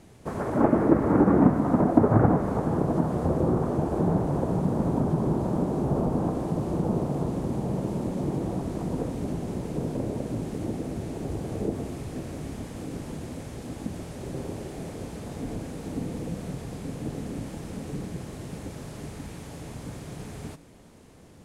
Some more nice thunderclaps from the same storm.
1:18 - Recorded July 1988 - Danbury CT - EV635 to Tascam Portastudio.
field-recording, soundeffect, thunder, thunderstorm